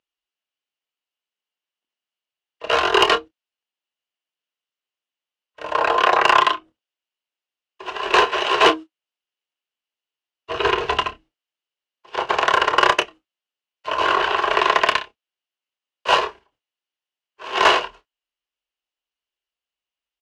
Heater grill scratches
This is a recording of the grill of a small blow heater, with 9 different hits, scratches and scrapes.
The sounds may be useful for metalic scrapes, monster vocalisations, sawing sounds, your imagination is the limit.
Edited in Adobe Audition, with noise reduction, and a noise gate.
machinery, office, mesh, growl, ZoomH4n, metal, H4n, steel